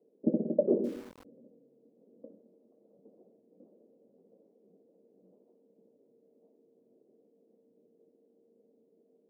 Can drop foley
Multiple food cans being dropped
can, dead-season, tins, foley